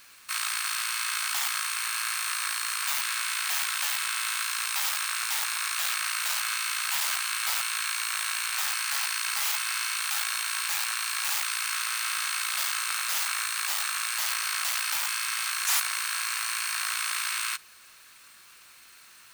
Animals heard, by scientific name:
Poecilimon veluchianus